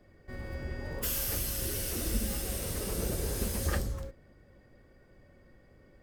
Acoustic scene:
bus